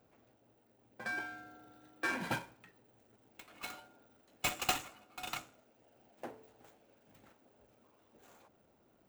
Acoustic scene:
kitchen